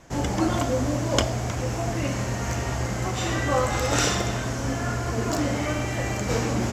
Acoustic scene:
restaurant